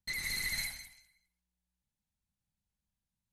reverser beep
An unpleasant noise going through a Yamaha SPX50D set to Early Reflections Reverse.
digital, noise, reverb, reverse, scream